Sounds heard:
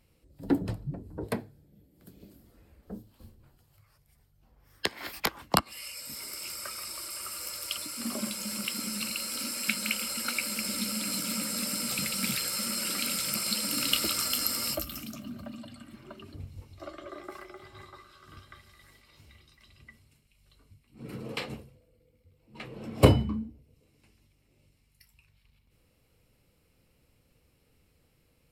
door open close, light switch, running water, wardrobe drawer open close